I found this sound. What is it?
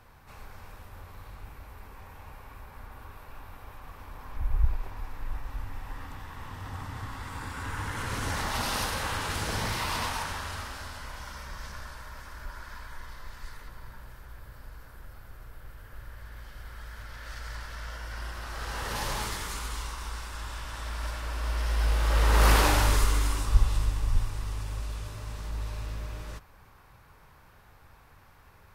cars passing close by wet road
field recording from roadside with cars passing by from left and right.tires on a wet pavement
wetfield-recording, roadside, passing, automobiles, tires